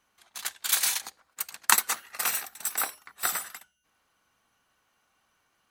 Cutlery Grabbing 01
Grabbing cutlery from drawer. Recorded using a Sennheiser MKH416 with a Sound Devices 552.